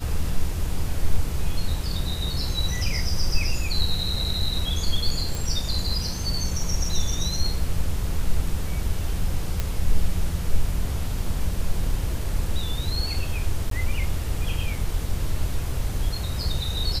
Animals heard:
American Robin, Eastern Wood pewee, Winter Wren